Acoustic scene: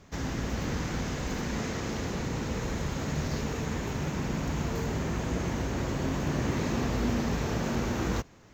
street